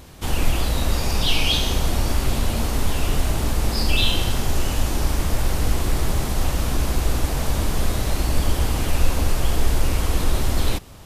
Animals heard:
Black-throated Blue Warbler, Eastern Wood pewee, Red-eyed Vireo, Scarlet Tanager